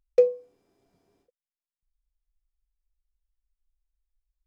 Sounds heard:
cowbell, bell